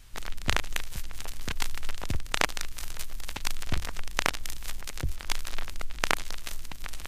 Repeating vinyl crackle, taken from a record without a cover (b. 1955)